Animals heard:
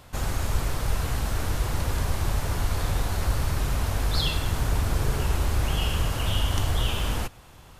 Black-and-white Warbler, Red-eyed Vireo, Scarlet Tanager